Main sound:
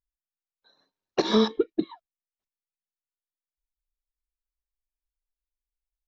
cough